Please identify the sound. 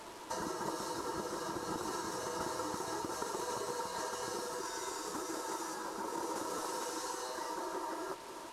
Sounds For Earthquakes - Shaking Hi-Hats
I'm shaking my hi-hat stand, the cymbals make noise. Recorded with Edirol R-1 & Sennheiser ME66.
collapse, collapsing, earth, earthquake, falling, hi-hat, hi-hats, iron, metal, metallic, motion, movement, moving, new-beat, noise, quake, rattle, rattling, rumble, rumbling, shake, shaked, shaking, shudder, stirred, stuff, stutter, suspense, waggle, zildjian